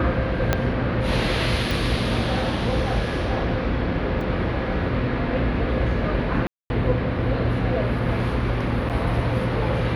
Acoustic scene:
subway station